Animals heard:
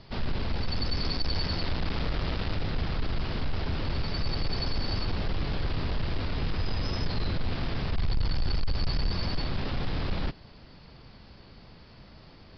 Black-throated Green Warbler, Dark-eyed Junco